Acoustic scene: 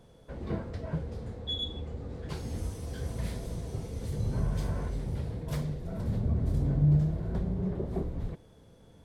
bus